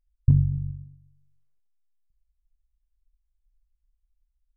Percussive Hit 02 01
This sound is part of a series and was originally a recorded finger snap.